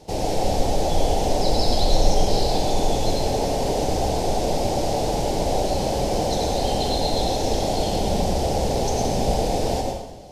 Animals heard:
Fox Sparrow, MacGillivray's Warbler